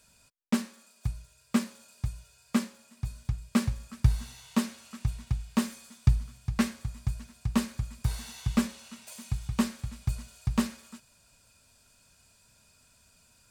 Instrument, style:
drum kit, rock